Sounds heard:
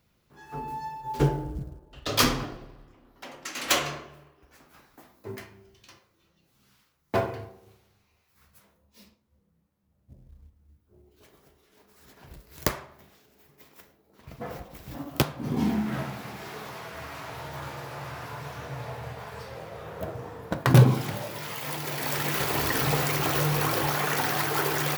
door open close, footsteps, running water, toilet flushing